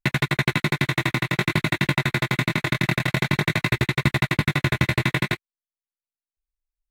16 ca dnb layers
These are 175 bpm synth layers maybe background music they will fit nice in a drum and bass track or as leads etc